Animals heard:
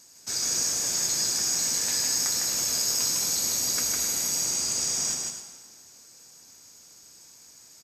Buff-throated Woodcreeper